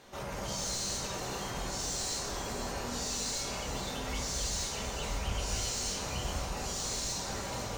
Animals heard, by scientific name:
Neotibicen robinsonianus